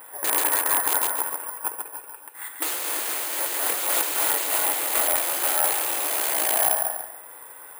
moan8 ECHO LOW PITCH
low pitched moan of a woman that gives horror and erie effect, done in audiocity
low, moan, erie, woman, pitched, horror